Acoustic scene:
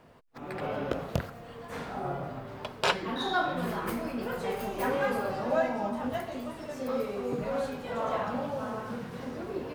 crowded indoor